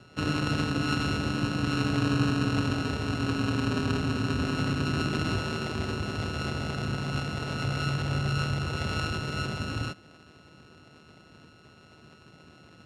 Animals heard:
Black-throated Green Warbler, Hermit Thrush, Scarlet Tanager